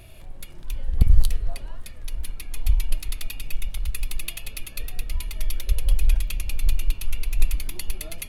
Sonido llantas de bicicleta